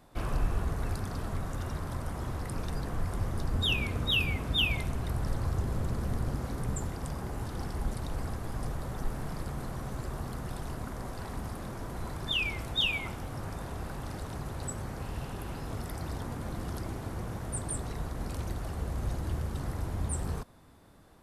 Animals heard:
Tufted Titmouse